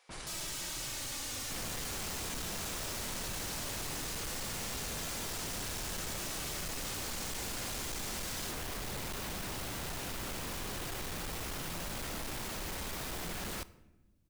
Aspiradora casera / Home vacuum cleaner
Sonido de una aspiradora casera.
Grabado con una Zoom H1.
Sound of a home vacuum cleaner.
Recorded with a Zoom H1.